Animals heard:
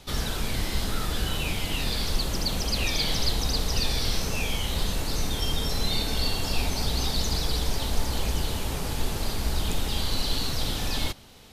American Crow, Black-throated Blue Warbler, Chestnut-sided Warbler, Hermit Thrush, Indigo Bunting, Ovenbird, Red-eyed Vireo, Wood Thrush